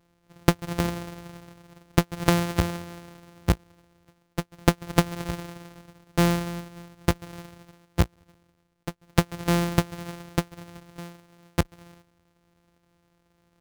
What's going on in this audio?
make me a song 1 50 bpm
long fractal melodic percussive phrase
1, make, song